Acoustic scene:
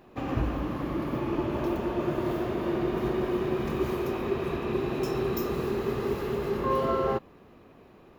subway